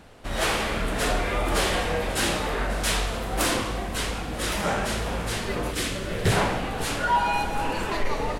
01. Preparando cajas para el pescado en lonja 17.00
Ambient recorded before a fish auction at the fish market of Gandia. You can hear fishermen talking and working. Also the electronic bids are being tested.
box-movements, electronic-bids, people, water, Working-ambient